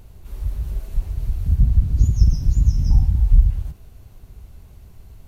Bird in the garden
Birds, Nature, Park, Peaceful, Singing